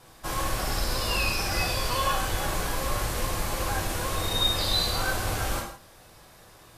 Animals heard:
Canada Goose, Hermit Thrush, Orange-crowned Warbler